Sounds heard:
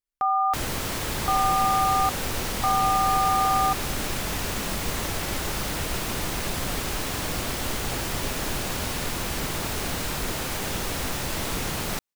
telephone, alarm